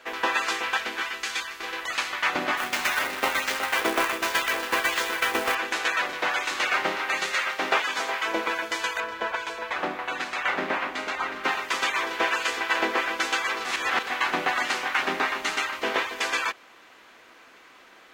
Osiris Virus C recorded to a tape and back